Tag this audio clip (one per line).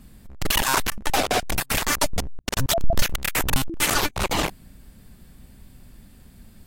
glitch
soft-noise